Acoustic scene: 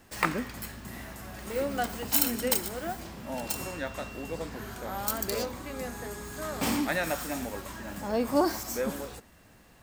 restaurant